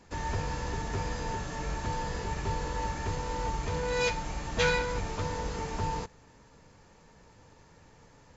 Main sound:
slide rail